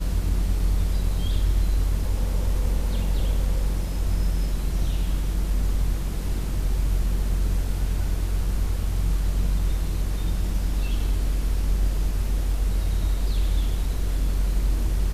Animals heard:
Black-throated Green Warbler, Blue-headed Vireo, Winter Wren